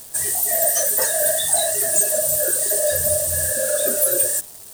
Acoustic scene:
restroom